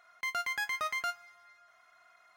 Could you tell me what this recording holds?
Game Sounds 1
You may use these sounds freely if
you think they're usefull.
(they are very easy to make in nanostudio)
I edited the mixdown afterwards with oceanaudio.
33 sounds (* 2)
2 Packs the same sounds (33 Wavs) but with another Eden Synth
19-02-2014